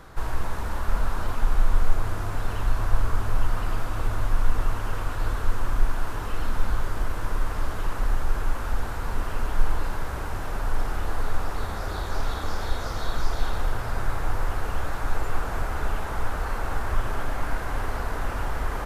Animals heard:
Ovenbird